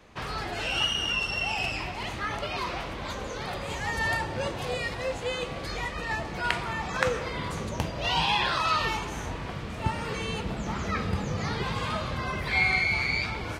playground urban park square day camp with children playing distant traffic and nearby tram passing with rumble by sometimes Amsterdam
Amsterdam, children, day, park, playground, playing, square, urban